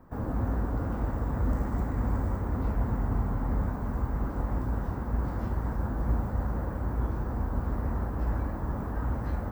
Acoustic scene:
park